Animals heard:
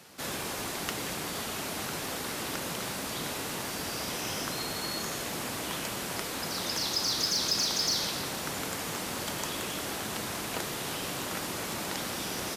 Black-throated Green Warbler, Ovenbird, Red-eyed Vireo